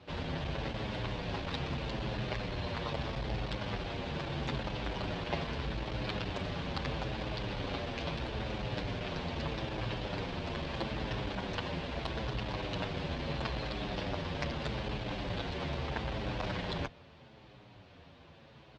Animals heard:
Black-throated Green Warbler